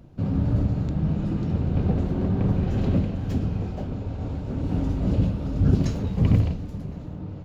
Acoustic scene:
bus